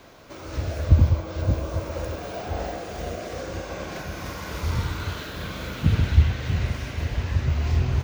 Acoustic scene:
residential area